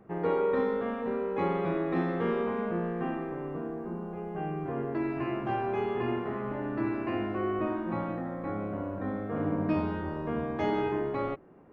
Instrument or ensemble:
solo piano